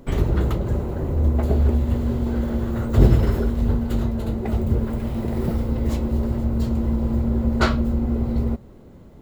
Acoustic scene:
bus